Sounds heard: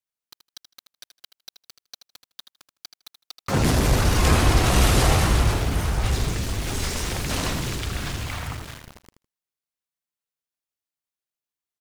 clock, mechanisms